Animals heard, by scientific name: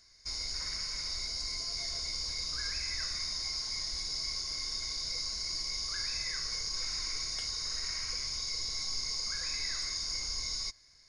Boana albopunctata